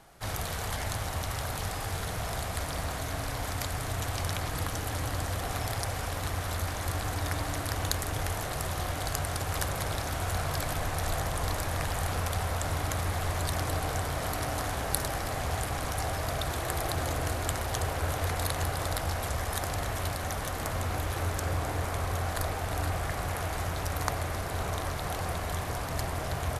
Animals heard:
Mallard